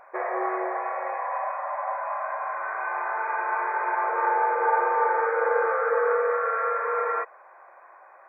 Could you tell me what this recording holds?
Deep Space
Long, anguishing, hypnotic sound from very deep outer space. Sample generated via computer synthesis.
Alien, Effect, FX, Game-Creation, Outer, Outer-Space, Scary, Space, Stars, Starship, Warp